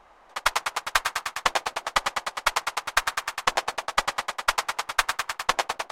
Drum Loop Solo Clap - 119 Bpm
bpm, 119, solo, loop, clap